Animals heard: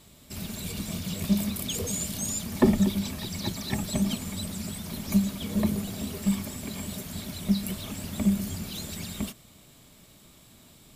Red-cheeked Cordonbleu